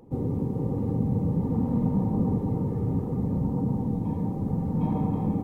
(GF) Metal wire fence vibrating in the wind
I attached a Geofon to a metallic fence securing a radar installation in Paljassaare Estonia. You can hear a lot of wind affecting the overall structure, making it vibrate.
Careful with clipping! In the end I hit the metal a few times to check on the resonance.
Recorded on a MixPre6 with a lowcut at 160Hz on high gain, so you can hear some noisefloor from the recorder.
hits, geofon, wind, contact, rumble, metal